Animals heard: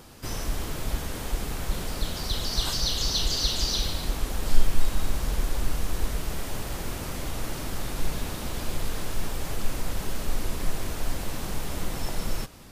Black-throated Green Warbler, Ovenbird